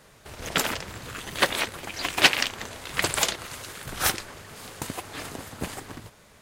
Pebbles On Flat Beach
Walking over some pebbles laid down to stop erosion as I was leaving a beach. This recording is from the sand, over the pebbles and up some concrete steps. In the distance a small boat is motoring.
crunch, foot-steps, clink, walking, rocks, clunky, pebbles, clunk, gravel